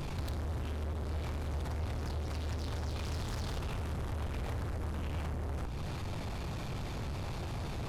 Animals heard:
American Robin, Common Yellowthroat, Eastern Wood-Pewee, Ovenbird